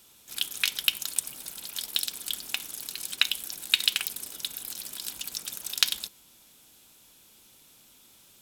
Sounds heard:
stream, water